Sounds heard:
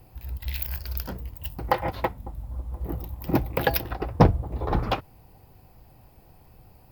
door open close, footsteps, keychain